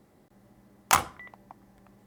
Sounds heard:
telephone, alarm